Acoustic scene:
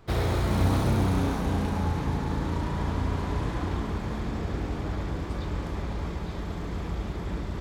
residential area